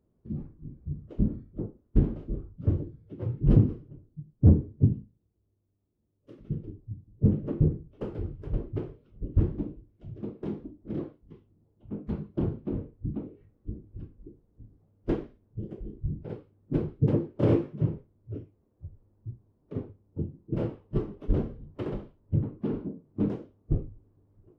Thumping/fighting from upstairs
The sound of thumping and crashing, through a wall or ceiling.
Recorded for use on stage as the upstairs neighbours in a block of flats fighting, but could also be used to suggest banging around or general disruption from other tenants.
Recorded on a Zoom iQ7, then mixed to mono.
apartments, banging, fight, fighting, flats, footsteps, hit, noise, thump, thumping, upstairs